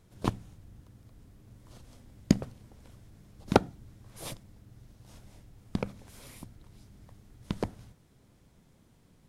sfx turnschuhe auf parkett 02
Walking on wooden floor with sport shoes
running, steps, walking